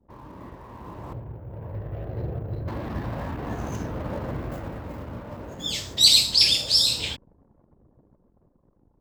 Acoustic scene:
park